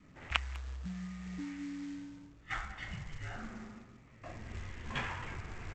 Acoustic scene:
elevator